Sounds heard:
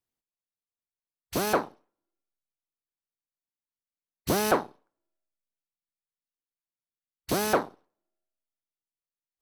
drill, power tool, tools